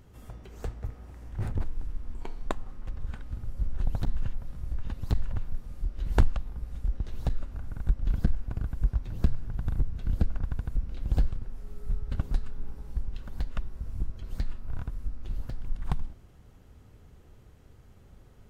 small pump basketball ball